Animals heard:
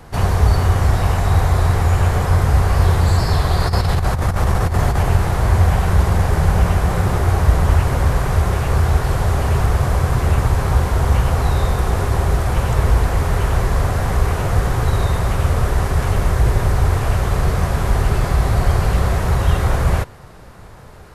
American Robin, Common Yellowthroat, unidentified bird